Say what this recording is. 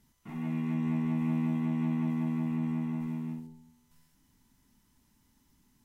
A real cello playing the note, E2 (2nd octave on a keyboard). Fifth note in a chromatic C scale. All notes in the scale are available in this pack. Notes, played by a real cello, can be used in editing software to make your own music.